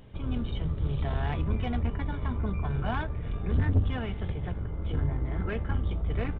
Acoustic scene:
car